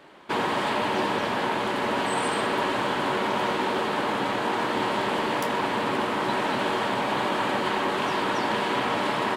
Noise of ventilation.
Recorded 2012-09-28 01:30 pm.
noise, Omsk, Russia, ventilation